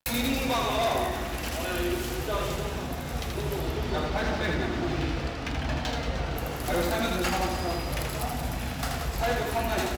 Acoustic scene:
crowded indoor